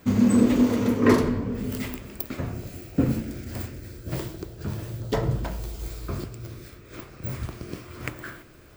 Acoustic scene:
elevator